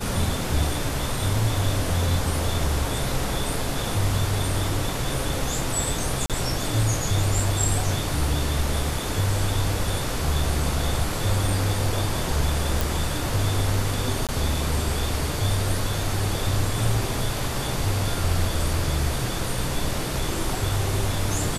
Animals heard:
Chestnut-capped Brushfinch